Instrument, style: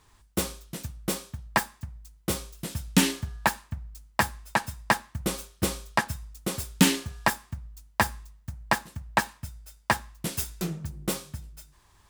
drum kit, reggae